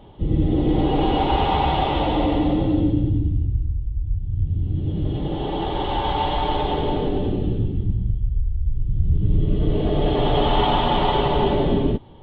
Original track has been recorded by Sony IRC Recorder and it has been edited in Audacity by this effects: Paulstretch.
creepy, demon, fear, fearful, ghost, haunted, horror, nightmare, scary, slender